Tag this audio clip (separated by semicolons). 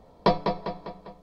fx; experimental; percussion; bow; delay; violin; pedal